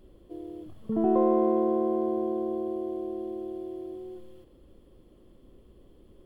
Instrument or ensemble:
electric guitar